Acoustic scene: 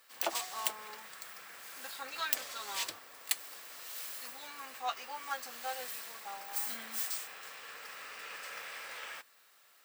car